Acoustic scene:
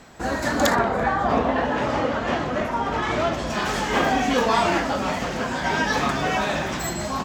crowded indoor